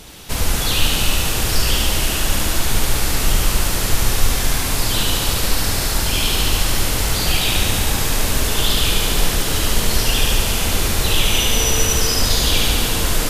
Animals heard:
Black-throated Green Warbler, Pine Warbler, Red-eyed Vireo